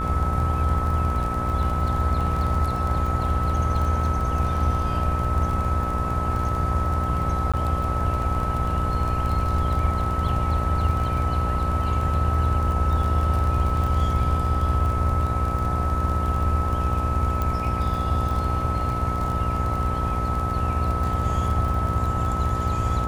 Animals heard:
Blue Jay, Downy Woodpecker, Northern Cardinal, Red-winged Blackbird